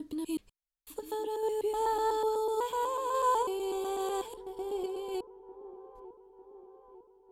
female singing "in a beautiful way"
Dry clip of me singing "in a beautiful way". Reverb and chorus removed.
Recorded using Ardour with the UA4FX interface and the the t.bone sct 2000 mic.
You are welcome to use them in any project (music, video, art, etc.). If you would like me to hear it as well, send me a link in a PM.
More clips from this song coming soon.